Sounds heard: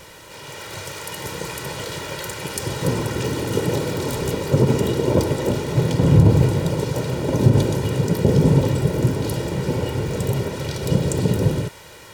thunder, rain, water, thunderstorm